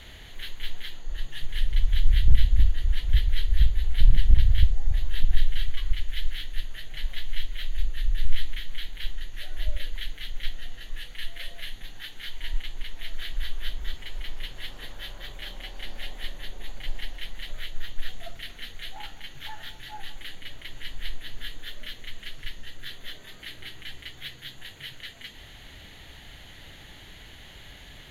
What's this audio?
soufriere soir
Night time on the porch in Soufriere, St Lucia, with the cicadas kicking up a crazy beat - recorded with the FiRe application on iPhone and a Blue Mikey.
cicadas, lucia, night, soufriere, st